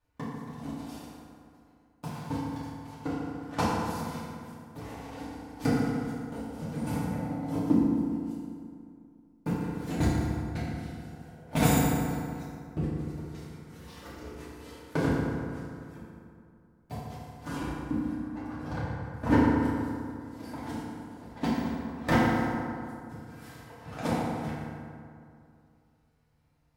drawer wood open close searching through junk for keys rattle1
close, drawer, junk, keys, open, rattle, searching, through, wood